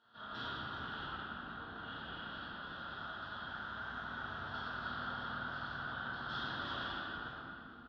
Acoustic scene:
bus